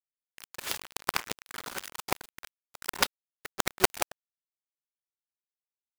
Ice 8 - reverse
Derived From a Wildtrack whilst recording some ambiences
footstep, effect, crack, foot, snow, BREAK, ice, cold, winter, freeze, field-recording, walk, frozen, frost, sound, step